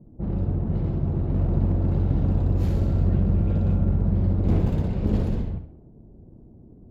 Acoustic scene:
bus